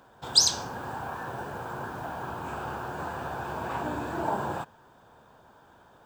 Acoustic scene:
residential area